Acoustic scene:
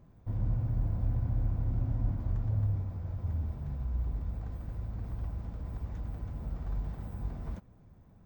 bus